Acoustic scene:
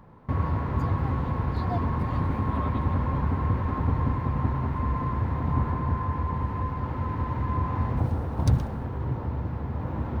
car